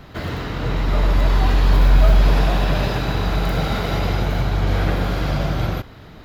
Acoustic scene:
residential area